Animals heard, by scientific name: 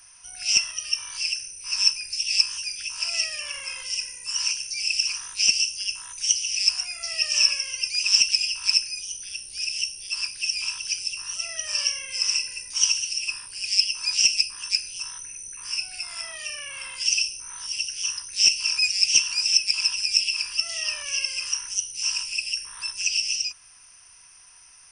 Dendropsophus minutus, Leptodactylus podicipinus, Physalaemus albonotatus, Scinax fuscovarius